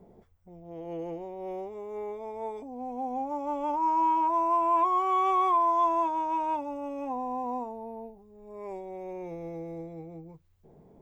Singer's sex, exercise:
male, scales